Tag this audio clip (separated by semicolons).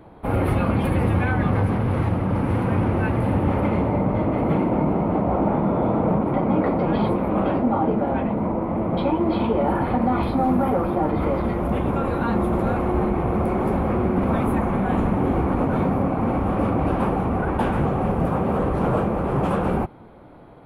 transport; tube; london; london-underground; train; underground